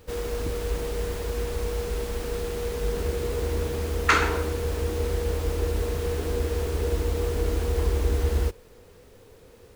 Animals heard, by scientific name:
Dociostaurus jagoi